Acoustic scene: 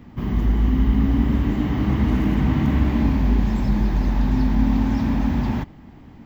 street